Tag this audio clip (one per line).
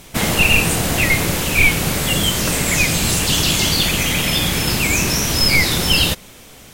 field-recording
brazil
birds
bird
ilha-grande
rio-de-janeiro
morning